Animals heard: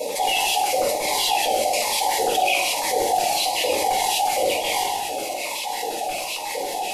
Red-eyed Vireo